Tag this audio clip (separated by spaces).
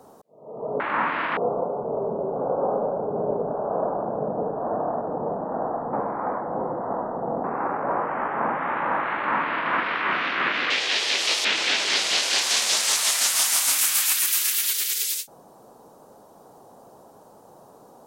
abstract digital effect electronic fade fade-in future fx modulation noise pitch riser sci-fi sfx sound-design sound-effect sounddesign soundeffect uplift